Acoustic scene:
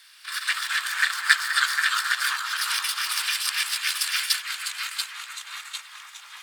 restroom